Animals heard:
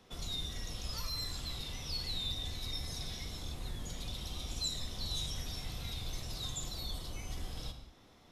unidentified bird